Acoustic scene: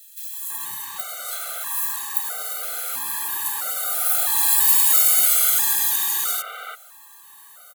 street